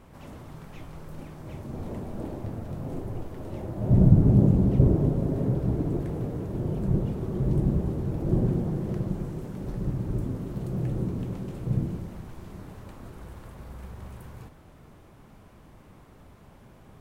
USB mic direct to laptop, some have rain some don't.
storm, field-recording, thunder